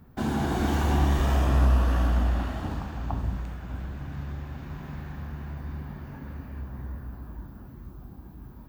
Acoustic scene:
residential area